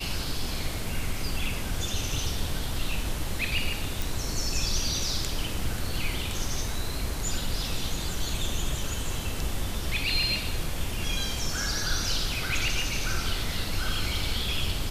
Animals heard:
American Crow, American Robin, Black-and-white Warbler, Black-capped Chickadee, Blue Jay, Chestnut-sided Warbler, Eastern Wood pewee, Pine Warbler, Red-eyed Vireo, Veery